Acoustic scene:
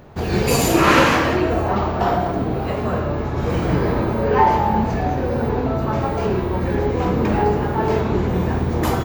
cafe